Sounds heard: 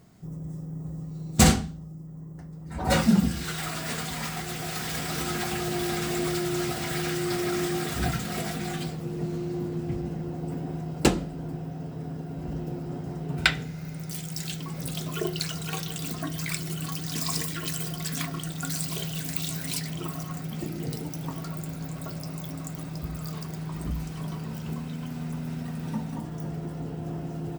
running water, toilet flushing